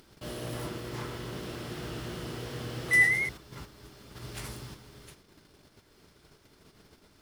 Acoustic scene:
kitchen